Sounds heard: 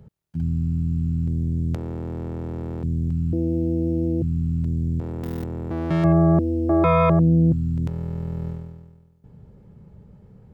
keyboard (musical), musical instrument, music